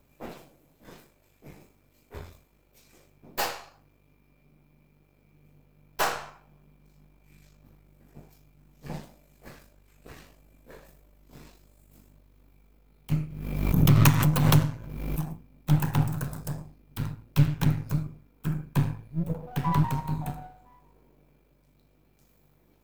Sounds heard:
footsteps, keyboard typing, light switch, phone ringing